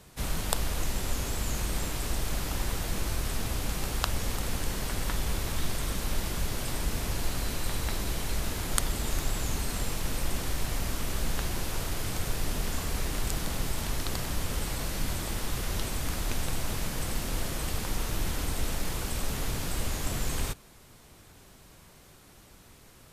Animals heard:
Black-and-white Warbler, Winter Wren